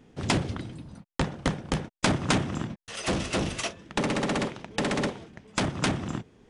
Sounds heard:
gunshot and gunfire, explosion